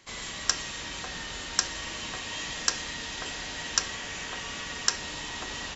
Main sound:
valve